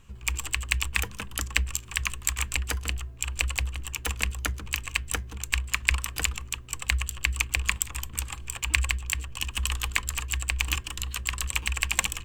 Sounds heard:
typing, domestic sounds and home sounds